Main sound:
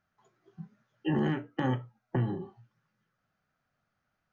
throat clearing